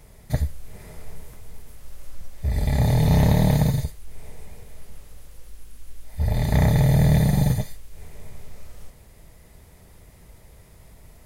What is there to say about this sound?
Schnarchen - Mann
real snoring of a man